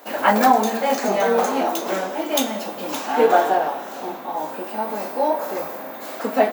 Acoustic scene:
elevator